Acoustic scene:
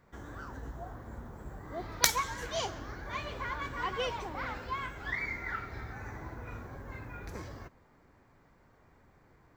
park